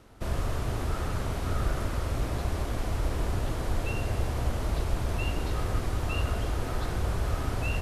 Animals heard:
American Crow, Red-winged Blackbird